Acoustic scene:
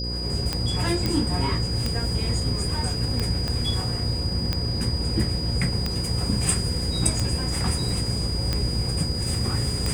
bus